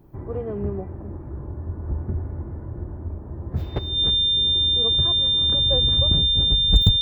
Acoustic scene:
car